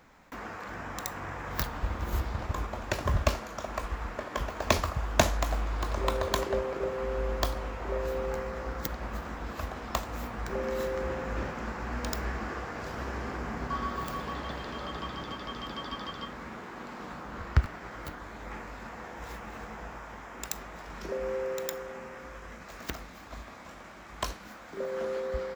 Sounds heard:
keyboard typing, phone ringing